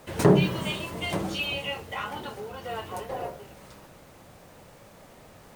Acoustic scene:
elevator